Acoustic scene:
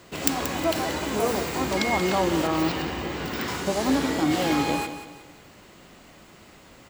restaurant